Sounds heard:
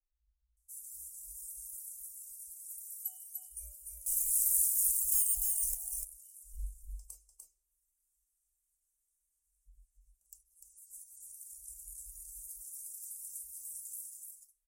bell ringing, door open close, running water